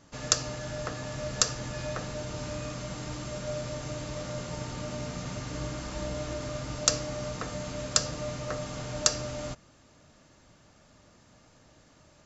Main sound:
valve